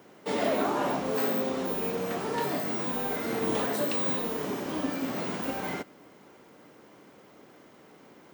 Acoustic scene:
cafe